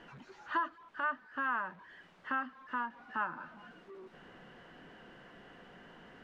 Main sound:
laughter